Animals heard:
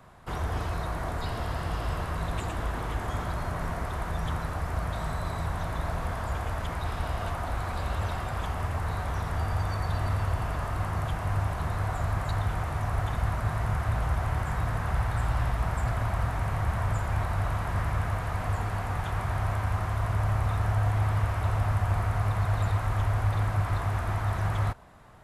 Common Grackle, Red-winged Blackbird, Song Sparrow, Tufted Titmouse